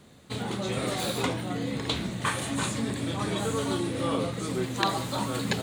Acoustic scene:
crowded indoor